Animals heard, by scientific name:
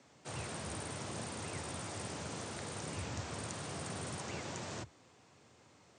Tettigonia viridissima